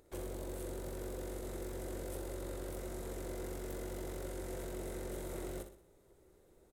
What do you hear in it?
encender carro prender
carro, encender, prender